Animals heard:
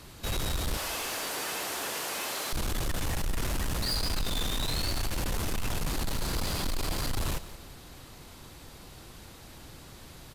Chipping Sparrow, Eastern Wood pewee, Red-breasted Nuthatch, White-throated Sparrow